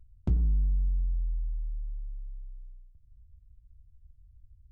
Asylum Kick 01
A heavily processed TR-808 kick drum. A little thump and has a slight reverb.
kick, one-shot